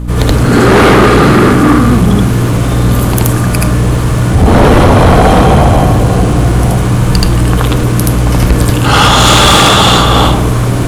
slow breath relax
male. slow deep breaths with different mouth shapes.